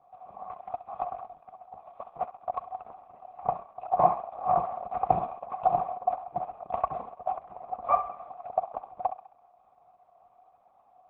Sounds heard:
livestock and farm animals and working animals, animal